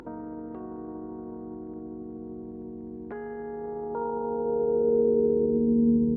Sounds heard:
piano, keyboard (musical), musical instrument, music